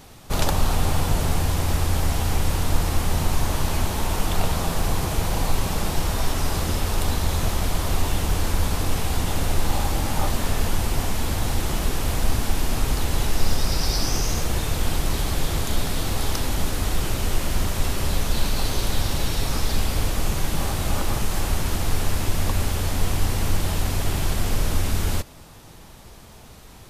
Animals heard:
Black-throated Blue Warbler, Indigo Bunting